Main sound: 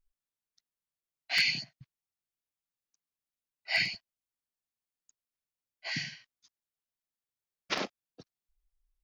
sigh